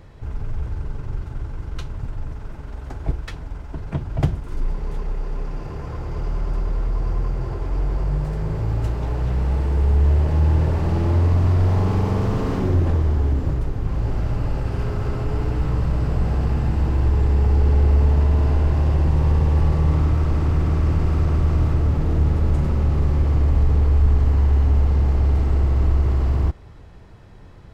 Minibus SFX - start, idle drive, stop, engine off
Interior start, driving, stop and engine shut off of a toyota minibus.
Recorded with Holophone H3d and Rode NTG3 through a Sound Devices 788T.
Lightly processed through Pro Tools.
idle, bus, driving, vehicle, minibus